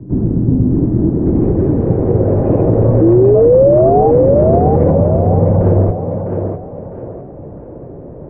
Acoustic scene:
bus